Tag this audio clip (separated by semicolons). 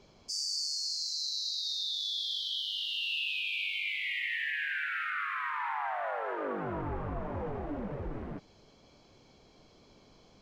Buildup; BigBeat; Sweep; Breakdown; Effect; FX; Riser; Whistle; Faller